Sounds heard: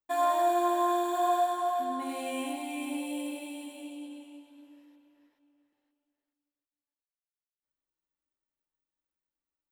female singing, singing, human voice